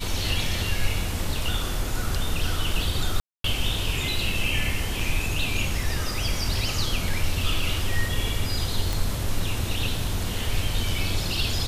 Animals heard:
American Crow, American Robin, Chestnut-sided Warbler, Ovenbird, Red-eyed Vireo, Rose-breasted Grosbeak, Veery, Wood Thrush